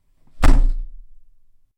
A wooden internal door being slammed.
Recorded with a Marantz PMD-661 with built-in microphones, for A Delicate Balance, Oxford Theatre Guild 2011.